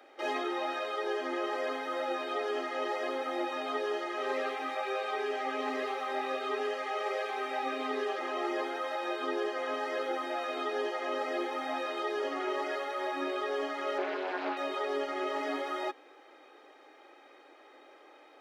Short piece of music thought as a background to make feel the viewer-listener uncomfortable.
ambience, atmosphere, dark, music